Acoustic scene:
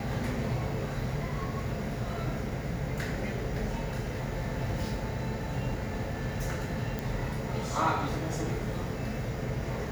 cafe